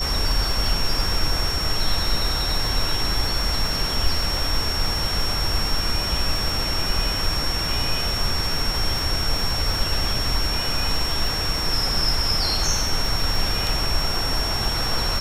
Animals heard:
Black-throated Green Warbler, Red-breasted Nuthatch, Winter Wren